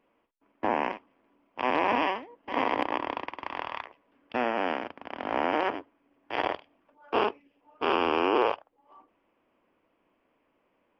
thunder fartings in a row
thunder, fart